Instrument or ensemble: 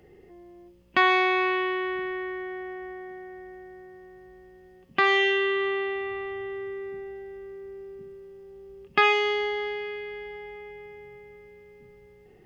electric guitar